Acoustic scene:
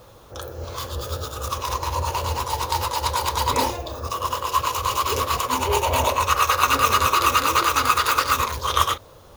restroom